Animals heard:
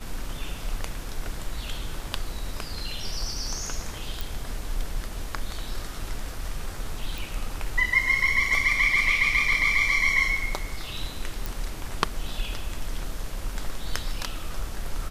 American Crow, Black-throated Blue Warbler, Pileated Woodpecker, Red-eyed Vireo